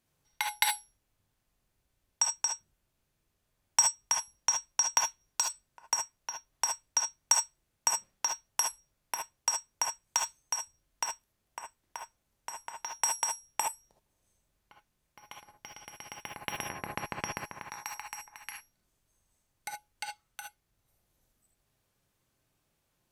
Tibetan Singing Bowls Improv
Percussive and drone sounds made with several Tibetan singing bowls, from the instrument collection of my friend in Kashiwa, Japan.
Recorded with Zoom H2n in MS Stereo.